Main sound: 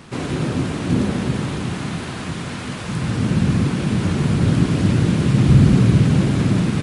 thunder